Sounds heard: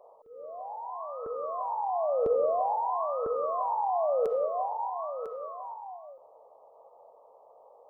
motor vehicle (road), siren, vehicle, alarm